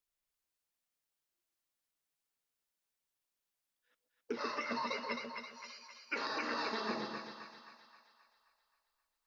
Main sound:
cough